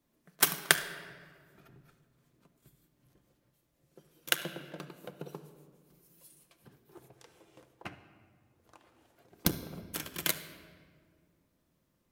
openning breif case 02-01
Opening and closing a brief case, Setting it down, and moving it.
a, case, opening, brief